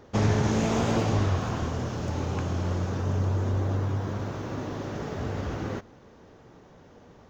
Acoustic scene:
street